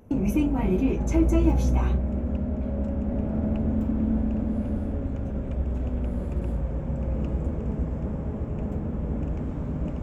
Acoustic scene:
bus